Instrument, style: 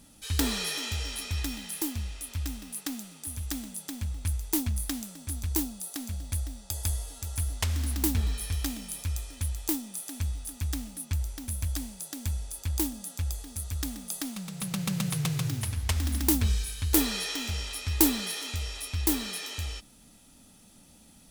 drum kit, jazz